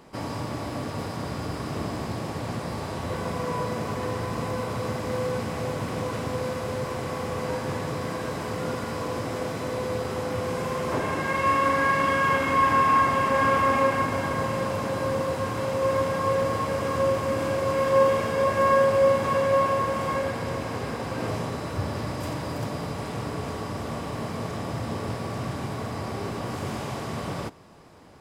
Here is a recording of a tannery factory during the drying process of the skins. Some worker talking in the background